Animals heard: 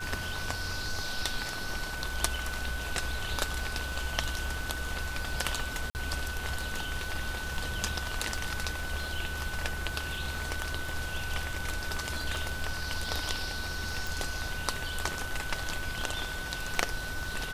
Chestnut-sided Warbler, Red-eyed Vireo